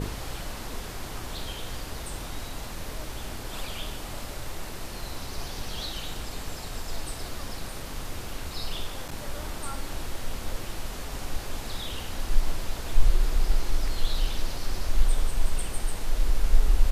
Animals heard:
Black-throated Blue Warbler, Eastern Wood pewee, Ovenbird, Red-eyed Vireo